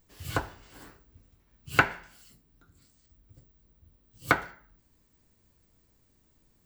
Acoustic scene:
kitchen